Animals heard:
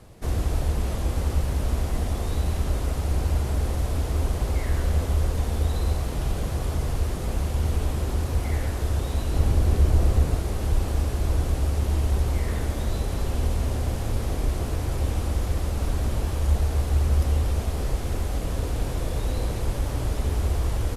Eastern Wood-Pewee, Veery